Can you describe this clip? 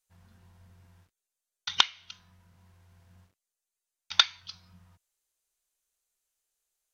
Sound of paper stapler
foley, stapler